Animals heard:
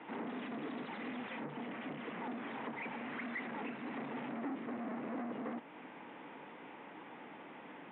Mariqua Sunbird